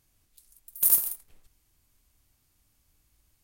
coins-falling-022
A palms worth of coins falling onto a pile of coins.
clink, clinking, coins, drop, dropping